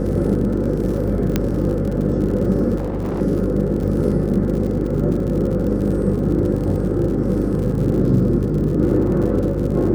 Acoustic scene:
subway